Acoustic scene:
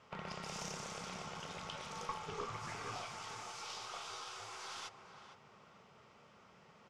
restroom